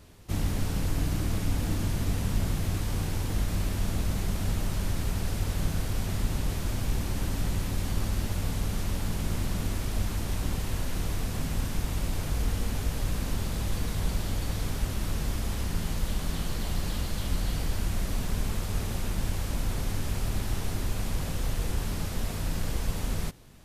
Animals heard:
Ovenbird